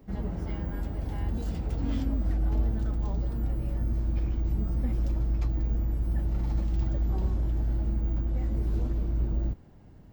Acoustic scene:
bus